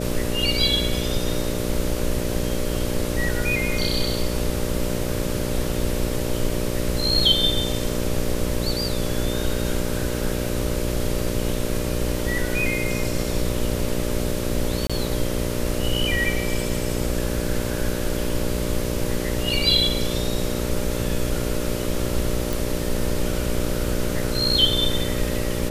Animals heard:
American Crow, Blue Jay, Eastern Wood pewee, Wood Thrush